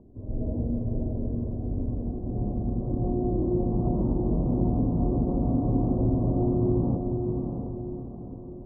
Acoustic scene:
elevator